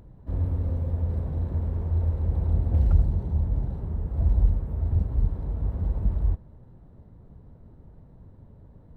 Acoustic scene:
car